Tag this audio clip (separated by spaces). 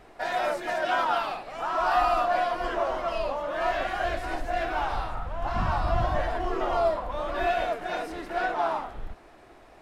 manifestaci demonstration protest PAH